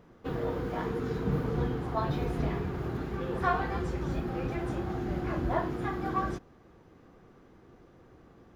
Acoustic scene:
subway